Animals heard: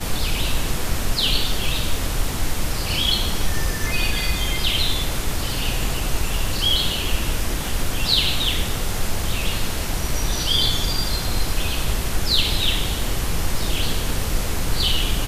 Black-throated Green Warbler, Blue-headed Vireo, Hermit Thrush, Red-eyed Vireo